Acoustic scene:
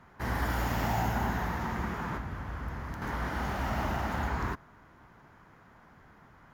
street